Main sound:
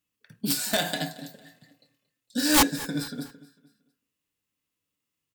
laughter